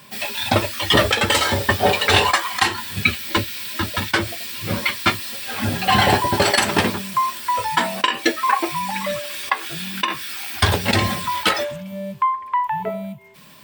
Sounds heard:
cutlery dishes, phone ringing, running water